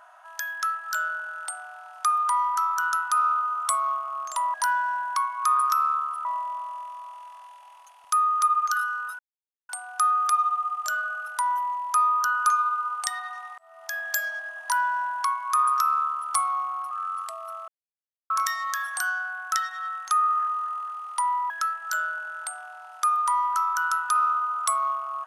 Music box lullaby
Music box loop clean without any background noise.
antique, baby, box, hand-operated, historic, historical, jingle, loopable, lullaby, mechanical-instrument, melancholic, musical-box, music-box, musicbox, sound-museum, toy, wind-up